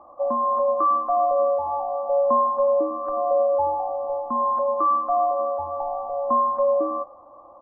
ambienta-soundtrack FM-Retweek miramba-dreamer 120
using as a 'dreaming sound' in the "Ambienta" main theme soundtrack. the performance will take place next 2 august in Piazza Sirena, Francavilla al mare (Italy).
sequence, scoring, cinematic, loop, key, arp, arpeggio, sweet, float, kids, dreaming, film, synth, theatre, dream, contemporary, ambience, theme, atmosphere, synthesizer, jingle, vibes, chimes, mallet